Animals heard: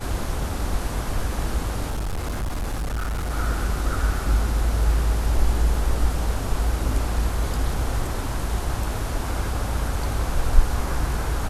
American Crow